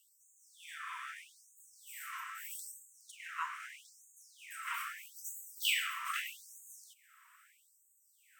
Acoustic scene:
cafe